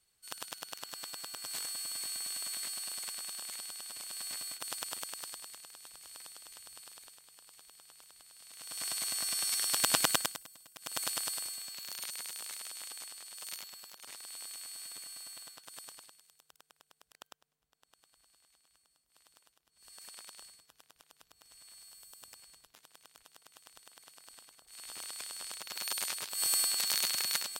The sound of a router recorded with an induction microphone and a Zoom H1 Handy Recorder.